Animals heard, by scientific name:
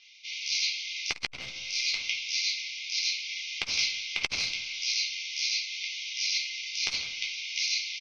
Incertana incerta